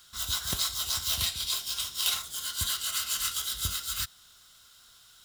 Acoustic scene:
restroom